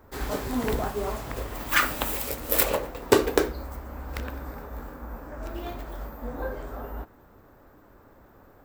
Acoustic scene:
elevator